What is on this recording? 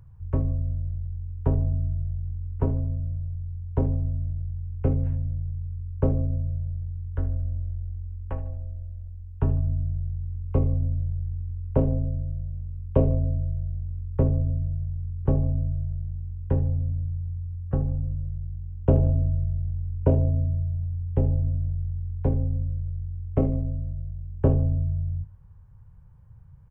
Galvansied gong
Slowly tapping at a piece of sheet metal held in a clamp, using a make shift padded drum stick.